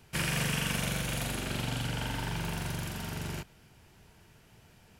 Two-wheel tractor ("chimpín" in galician language) cross in front the micro, producing basic doppler effect.